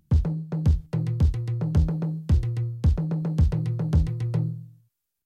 a Balearic disco electronic drum-loop. Inspired by the Happy Mondays.
made on Direct wave (a multi-sampler VST plugin by Image Line ), running FL Studio as a host.